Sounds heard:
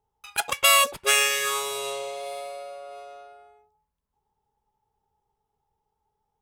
harmonica, musical instrument, music